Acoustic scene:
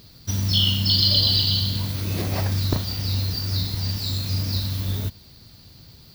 park